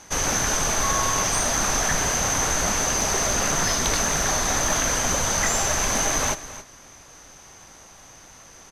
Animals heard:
Buff-throated Saltator